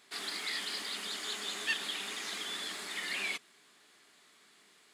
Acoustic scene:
park